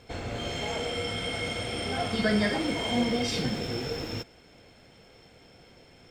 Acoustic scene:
subway